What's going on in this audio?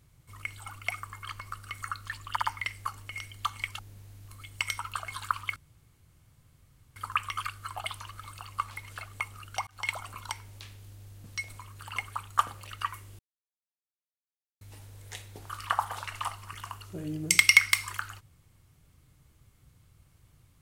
Paintbrush being cleaned in a jar - slower version
A paintbrush being rinsed/cleaned in a jar of water. Recorded with ZOOM H4N PRO.